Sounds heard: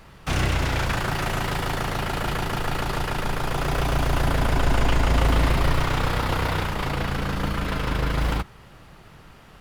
idling, truck, motor vehicle (road), vehicle, engine